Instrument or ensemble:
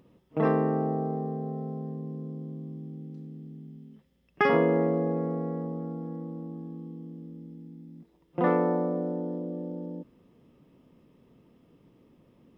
electric guitar